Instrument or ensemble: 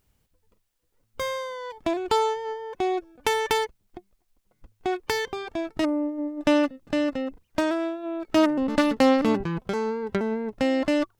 acoustic guitar